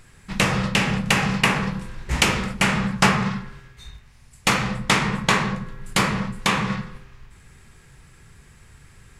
Sound from a blacksmith hitting metals with hammer.